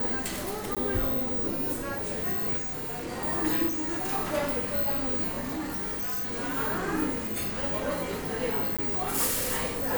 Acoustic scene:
cafe